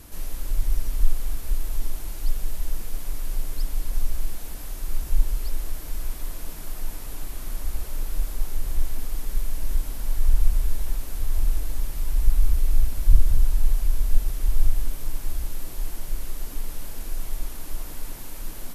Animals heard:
American Pipit